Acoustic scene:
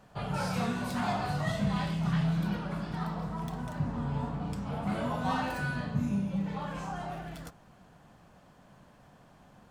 cafe